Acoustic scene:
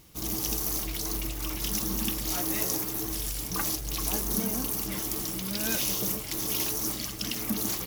kitchen